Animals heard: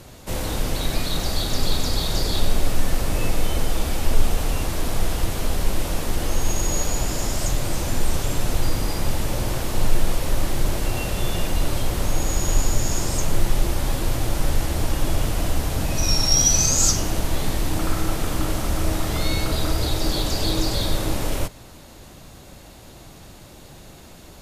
Barred Owl, Black-throated Green Warbler, Blackburnian Warbler, Hermit Thrush, Ovenbird